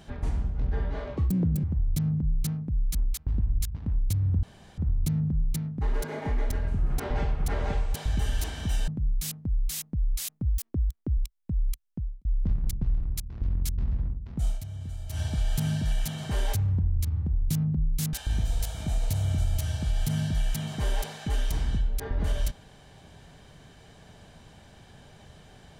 Minimal Techno with Real Drums
Some minimal techno with some nice roomy drumbreaks and drumhits I recorded myself.